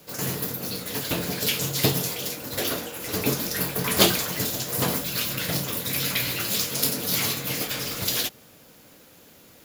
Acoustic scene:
restroom